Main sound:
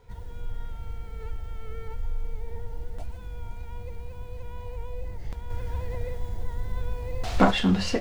mosquito